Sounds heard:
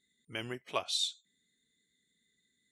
male speech and man speaking, speech, human voice